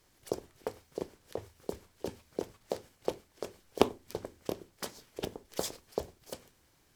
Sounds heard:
run